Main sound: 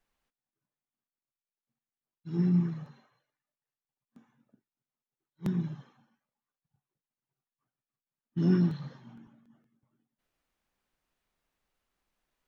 sigh